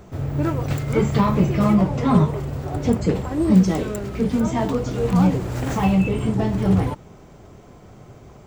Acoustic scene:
bus